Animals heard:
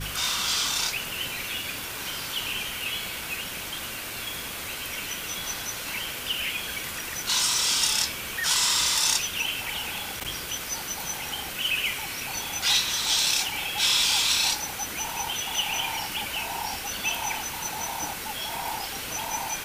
Ring-necked Dove